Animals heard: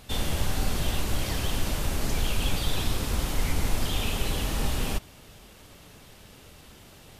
Red-eyed Vireo